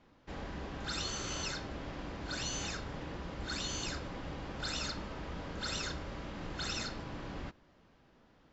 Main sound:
slide rail